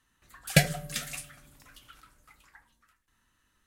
Dropping stone in well 3
Dropping stone in well